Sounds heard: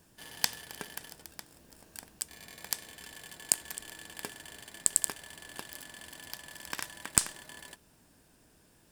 frying (food), domestic sounds and home sounds